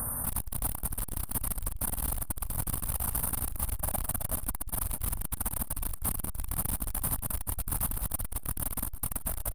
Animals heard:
Chestnut-sided Warbler, Red-eyed Vireo